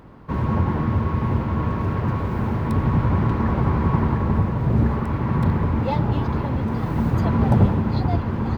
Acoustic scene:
car